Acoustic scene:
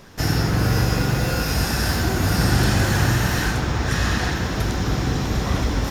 residential area